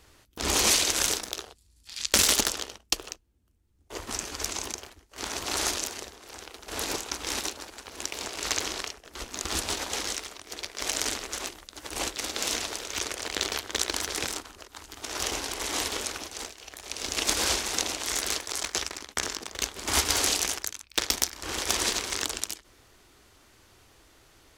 ice cubes dig through and scoop up and let cubes fall drop on pile rattle
up, pile, cubes, fall, dig, ice, rattle, scoop, drop, let, through